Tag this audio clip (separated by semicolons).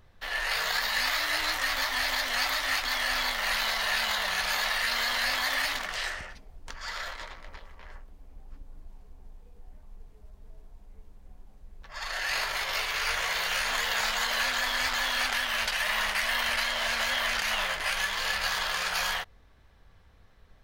Battery; Dynastar; Jitter; T2-1; T2xorT1